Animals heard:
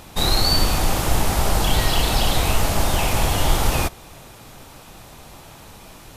Eastern Wood pewee, Mourning Warbler, Scarlet Tanager